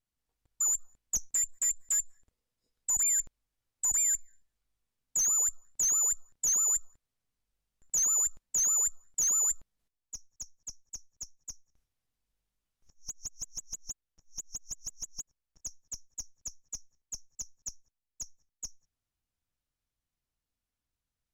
This birdie namnam requires a speaker system with good performance up to 15 kHz. Number 4 in a series. The best ones will not be allowed for unlimited copying. But the first ones are not bad either.
songs, birds, artificial